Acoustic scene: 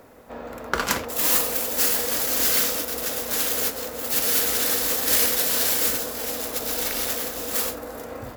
kitchen